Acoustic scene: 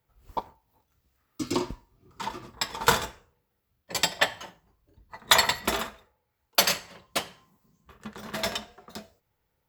kitchen